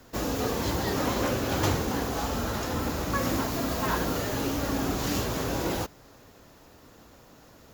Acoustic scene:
restaurant